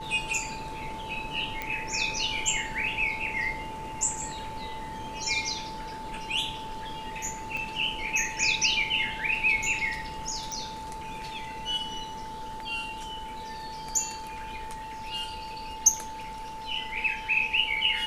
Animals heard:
Iiwi, Red-billed Leiothrix, Warbling White-eye